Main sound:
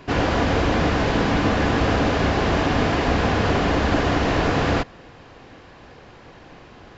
fan